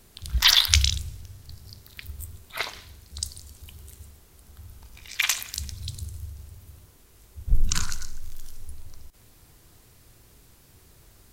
Peel and crush the orange
Peeling and squeeze the orange.
Recorded at Steinberg UR12 + Behringer C-3.
orange, chunk, squeeze, crushing, squash, Peeling